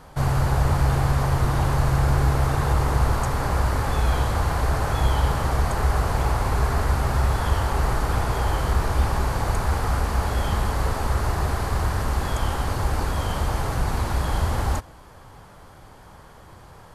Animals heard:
Blue Jay